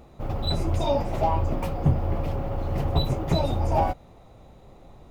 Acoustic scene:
bus